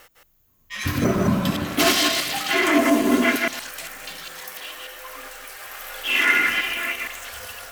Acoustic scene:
restroom